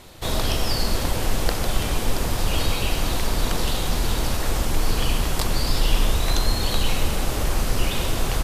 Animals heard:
Eastern Wood pewee, Ovenbird, Red-eyed Vireo